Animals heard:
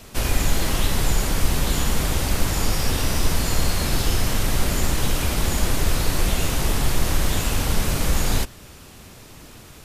Black-throated Green Warbler, Golden-crowned Kinglet, Red-eyed Vireo